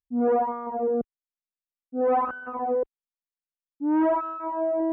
ARP Odyssey "wow"
Series of three ARP Odyssey pseudo-vocal sounds similar to "wow".
analog, ARP, Odyssey, synth, synthesizer, wow